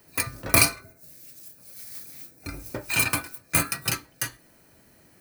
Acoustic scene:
kitchen